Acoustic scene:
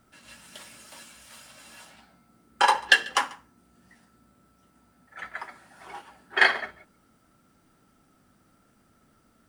kitchen